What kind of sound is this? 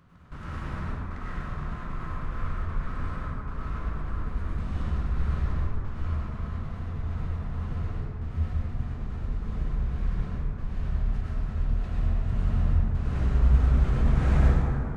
three departures at bus station
I'm sitting across the street from the bus station, where all the buses have their central parking place. In a matter of a minute or so, three buses departure. Sony HI-MD walkman MZ-NH1 minidisc recorder and two Shure WL183